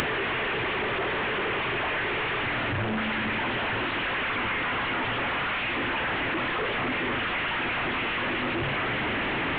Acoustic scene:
kitchen